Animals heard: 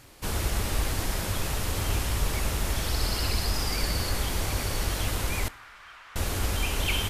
Black-headed Grosbeak, Orange-crowned Warbler